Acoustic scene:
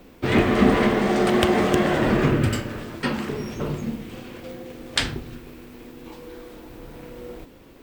elevator